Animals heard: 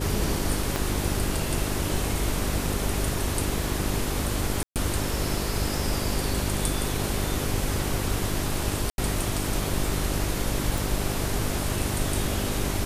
Orange-crowned Warbler